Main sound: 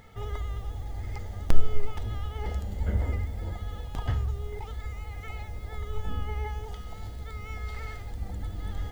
mosquito